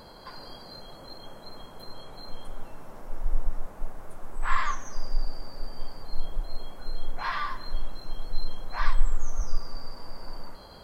A lone fox in heat during a spring night in norway while birds are chirping their heads off